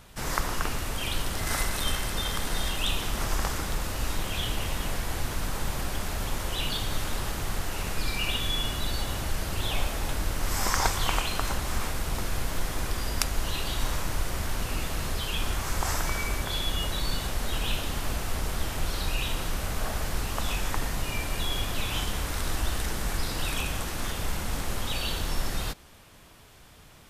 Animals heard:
Hermit Thrush, Red-eyed Vireo